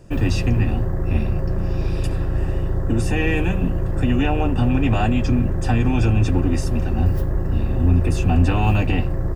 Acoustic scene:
car